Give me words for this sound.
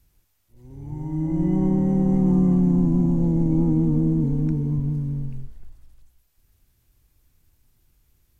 ghostly moan
I was looking for this sound on the site and ended up making my own. I'd like to give something back since I used so many spooky sounds for my Halloween song recording.